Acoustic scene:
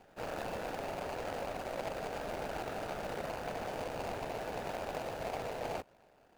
subway station